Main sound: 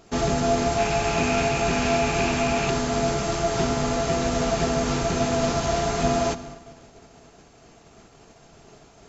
slide rail